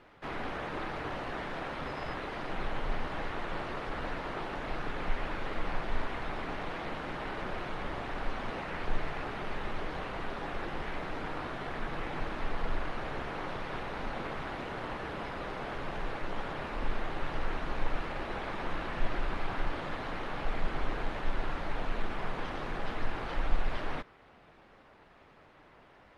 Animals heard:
White-crowned Sparrow